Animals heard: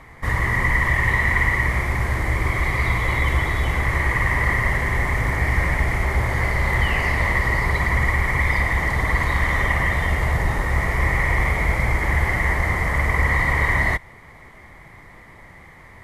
Veery